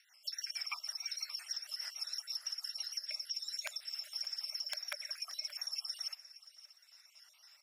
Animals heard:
Pale White-eye, Red-cheeked Cordonbleu